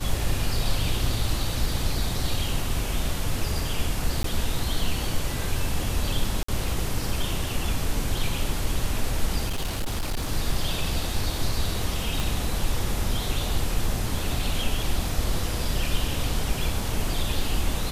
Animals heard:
Eastern Wood pewee, Ovenbird, Red-eyed Vireo